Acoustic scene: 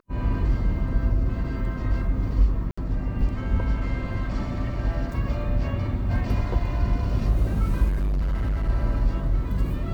car